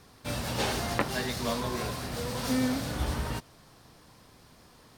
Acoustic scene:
restaurant